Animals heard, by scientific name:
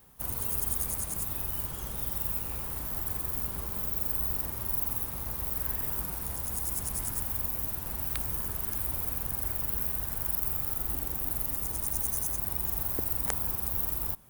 Pseudochorthippus parallelus